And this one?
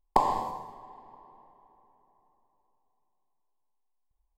Synthetic tennis ball hit, backhand, performed by the player.